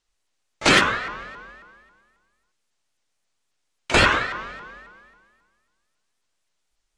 Steel Spring Bear Trap
Hard Hit metallic bear spring trap clamps shut
Close, Shut, Trap, Bear